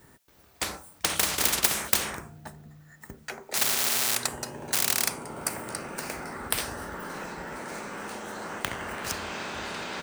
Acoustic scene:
kitchen